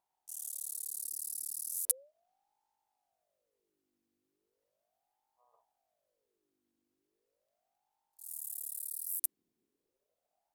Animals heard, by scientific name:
Acrometopa macropoda